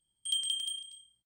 smallest brass bell- short ringing
ding, ting, jingle, ringing, brass, bell, ring